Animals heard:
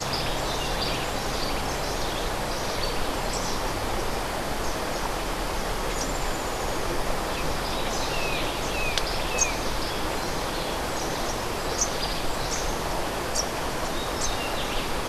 Brown Jay, Cabanis's Wren